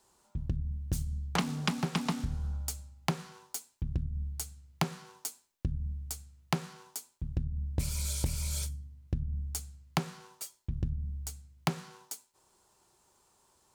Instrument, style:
drum kit, hiphop